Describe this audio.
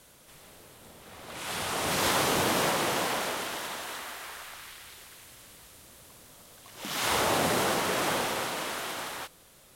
NB beach medium waves bayFundy MS
Medium perspective of rocky shoreline Bay of Fundy, Irving Nature Park, St John New brunswick. Mid summer. This is the back pair (MS) of a quad recorded with H2
bay, shore, surf, ocean, beach, rocky, waves, crashing